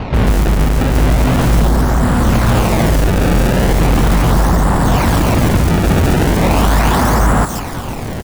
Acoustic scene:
street